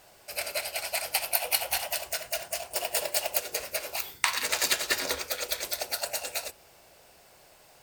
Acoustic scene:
restroom